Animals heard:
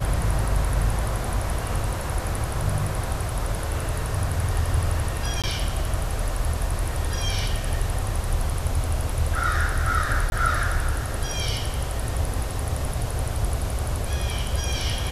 American Crow, Blue Jay